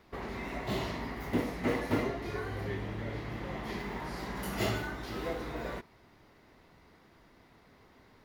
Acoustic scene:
cafe